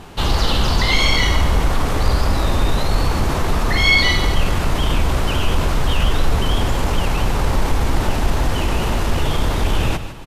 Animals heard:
Blue Jay, Eastern Wood pewee, Ovenbird, Scarlet Tanager